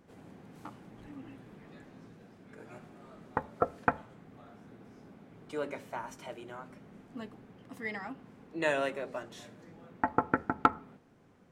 knocking on door
someone knocking on a door softly and then more intensely.
door, foley, knock, knocking